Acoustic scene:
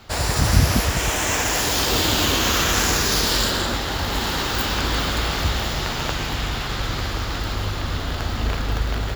street